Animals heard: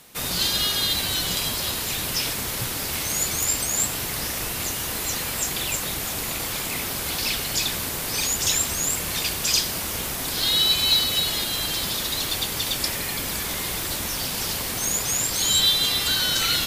Red-cheeked Cordonbleu